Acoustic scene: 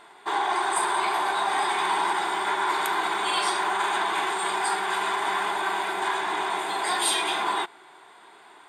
subway